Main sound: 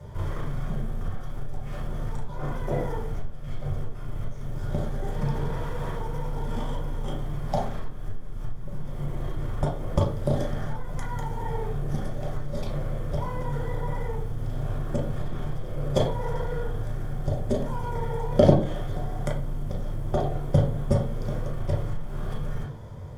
mosquito